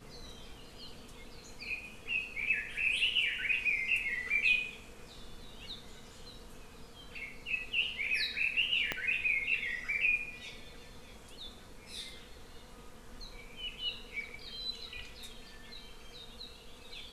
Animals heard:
Apapane, Hawaii Amakihi, Red-billed Leiothrix